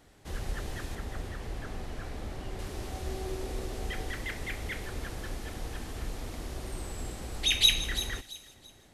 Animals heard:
American Robin